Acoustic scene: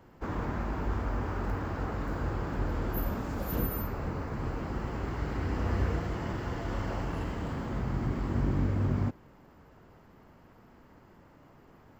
street